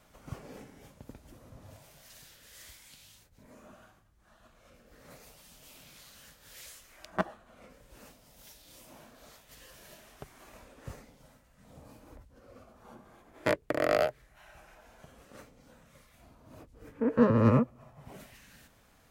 texture plastic
sound texture- plastic. created by slowly pressing & moving my fingers on an old Nagra III case.
MJ KM-319-> TC SK48.
movement, plastic, slow-movement, texture